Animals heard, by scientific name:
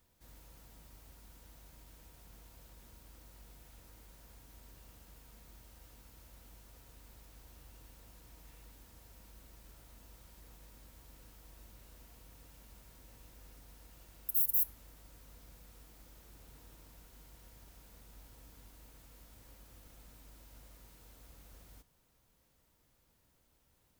Ephippiger diurnus